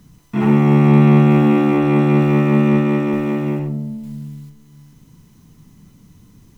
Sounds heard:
bowed string instrument, musical instrument, music